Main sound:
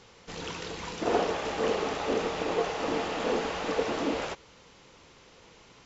pump